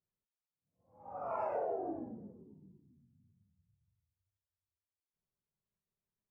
A spaceship flyby. A little doppler shift in there. A little reminiscent of a tie fighter. Shorter than version 2 and 3.